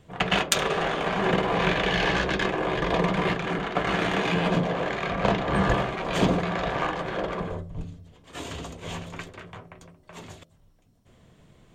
rubbing squishy ball on metal01
Contact mic recording on a large metal storage case. Rubbing a small, bumpy ball on the surface.
bang, contact-mic, creak, creaking, hit, impact, metal, metallic, percussion, piezo, rub, rubbed, rubber, rubbing, smack, strike, struck, whack